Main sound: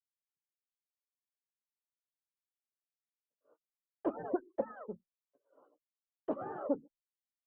cough